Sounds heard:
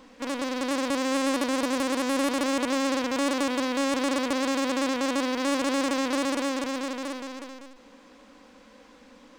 insect, wild animals, animal